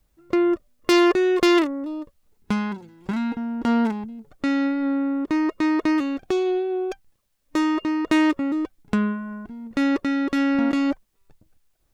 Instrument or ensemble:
acoustic guitar